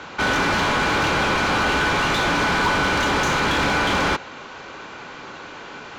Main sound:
pump